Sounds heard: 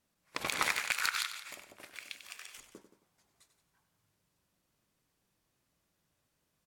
crumpling and crinkling